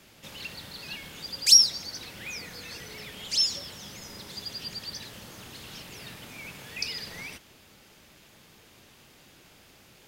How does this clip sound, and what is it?
Early morning before sunrise on a big farm, so-called fazenda, in the Sao Paulo hinterland, near Campinas, Brazil. Song and calls of birds near the residential area of the farm, by a small pond. Waterfall noise in the background.